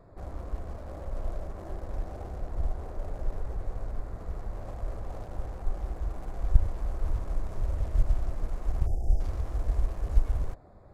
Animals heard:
American Goldfinch, Red-winged Blackbird